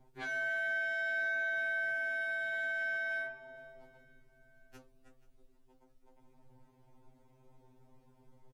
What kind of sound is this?
Cello - A3 - other
Part of the Good-sounds dataset of monophonic instrumental sounds.
instrument::cello
note::A
octave::3
midi note::45
good-sounds-id::444
dynamic_level::mf
Recorded for experimental purposes
neumann-U87, single-note, cello, multisample, A3, good-sounds